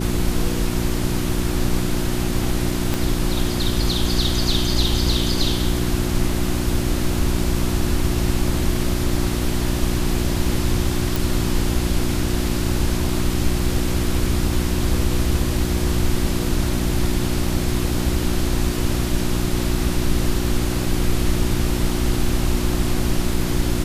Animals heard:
Mourning Dove, Ovenbird